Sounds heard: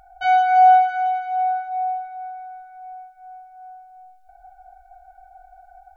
piano, keyboard (musical), musical instrument, music